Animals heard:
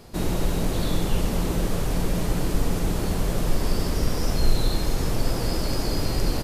Black-throated Green Warbler, Blue-headed Vireo, Winter Wren, Yellow-rumped Warbler